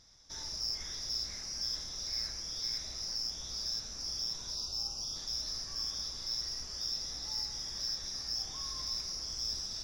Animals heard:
Black-faced Antthrush, Gray Antbird, Screaming Piha, Wing-barred Piprites, unidentified bird